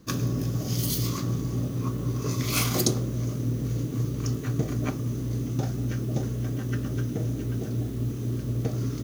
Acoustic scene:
kitchen